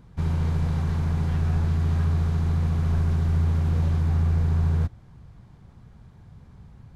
Thailand passenger commuter train open air on board thai chatter walla start stop travelling various, facing door for balanced track movement and loud engine10
Thailand passenger commuter train open air on board thai chatter walla start stop travelling various, facing door for balanced track movement and loud engine
chatter, passenger, walla, commuter, field-recording, onboard, Thailand, open-air, train